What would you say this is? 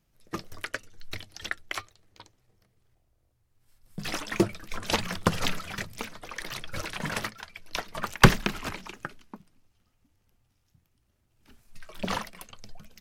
plastic gas container full heavy pickup scrape and slosh dry room2 busier sloshes
container, dry, full, gas, heavy, pickup, plastic, room, scrape, slosh